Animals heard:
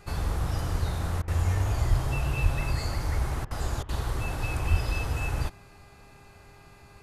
Tufted Titmouse, unidentified bird